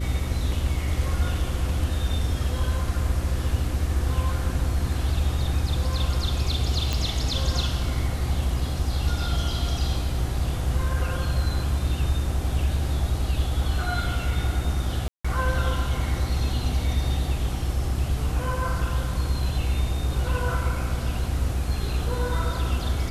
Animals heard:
Black-capped Chickadee, Canada Goose, Ovenbird, Red-eyed Vireo